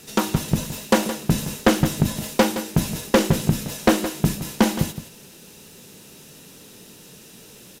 surf-main-loop
A loop of a surf-like rock beat, the main beat.
real, loop, acoustic, drums